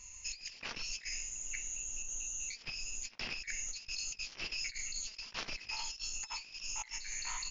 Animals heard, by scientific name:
Dendropsophus minutus, Dendropsophus nanus, Pithecopus azureus, Scinax fuscovarius